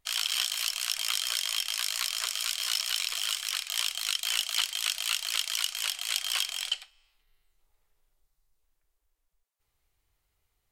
taladro/drill/motor/engine
a sound make of manual drill and I used for diferent sound effects, recorde by a NW-700
drill, engine, factory, foley, industrial, machine, machinery, manual, mechanical, motor, robot, robotic, taladro, toy